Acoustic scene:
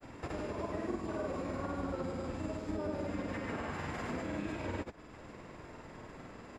subway station